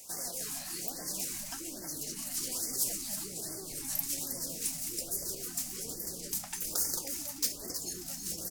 recorded inside of a teashop in paris.
tea, people, talking, interior, french, store, shop, paris